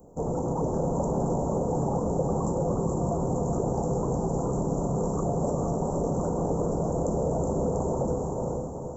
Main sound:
pump